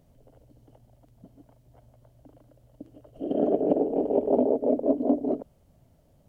Kind of hard to explain what this is, but my kids have these lopsided plastic balls and this is what they sound like rolling on the wood floor with a contact mic on the floor